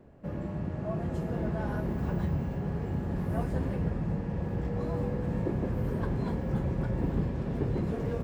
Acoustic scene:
subway